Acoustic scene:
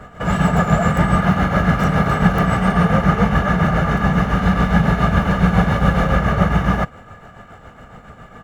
subway station